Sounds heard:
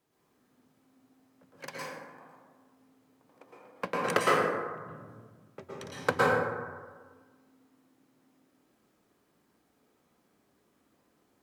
telephone, alarm